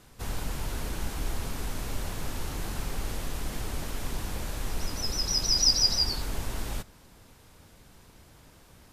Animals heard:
Yellow-rumped Warbler